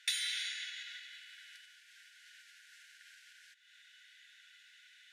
Sword Slice 16
Sixteenth recording of sword in large enclosed space slicing through body or against another metal weapon.
slash, foley, sword, slice